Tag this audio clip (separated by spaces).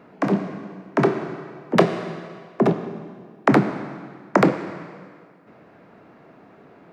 footsteps foot stereo hall layer floor feet wood boots boot walking synthesis reverb walk steps binaural